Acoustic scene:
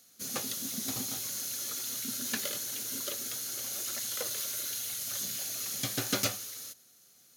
kitchen